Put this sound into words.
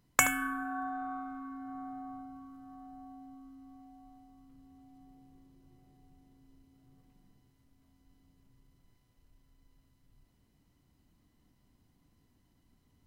This is a bell / chime sound
I hit a bowl to create this sound
Recorded on a Yetti Blue Microphone 2015
chime, Ping, Ring, Ting, ambient, Gong, Ding, Bell